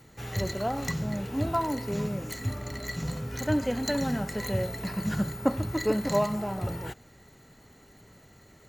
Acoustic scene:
cafe